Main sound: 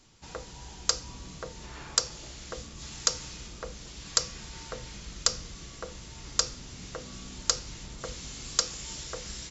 valve